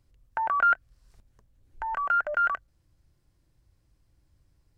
ups scanner
Genuine UPS package scanner. I recorded this a few years ago direct to my desktop. UPS guy was a good sport and let me grab a few samples. (I use this as part of button pushing and computer cues).